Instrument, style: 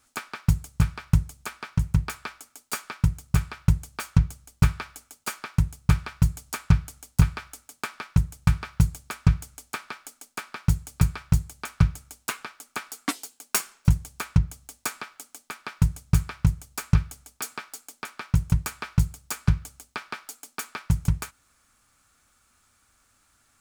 drum kit, afrobeat